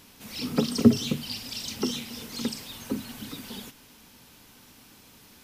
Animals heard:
White-browed Sparrow-Weaver